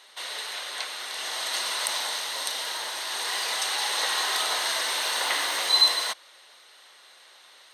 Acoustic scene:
subway station